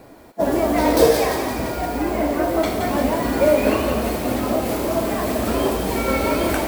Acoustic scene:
restaurant